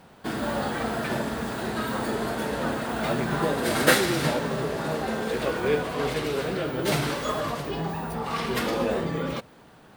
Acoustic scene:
cafe